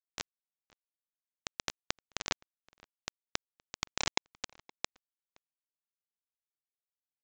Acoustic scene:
residential area